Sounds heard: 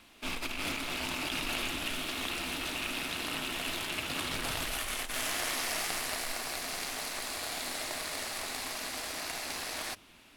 frying (food), domestic sounds and home sounds